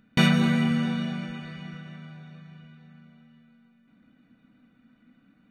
7 ca chord
a sharp hit with decay
chords, hits, samples, one, sounds, synth